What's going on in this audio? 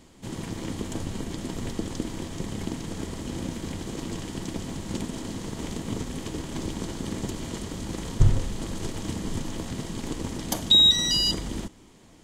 The sound of something boiling, then stirring sounds
kitchen, stir